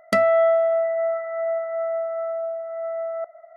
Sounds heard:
acoustic guitar, guitar, plucked string instrument, musical instrument, music